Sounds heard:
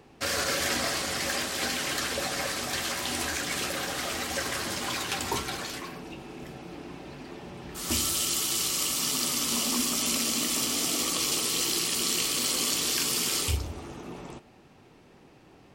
running water, toilet flushing